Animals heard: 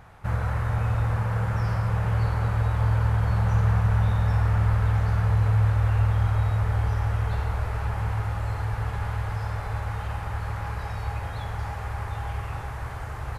Gray Catbird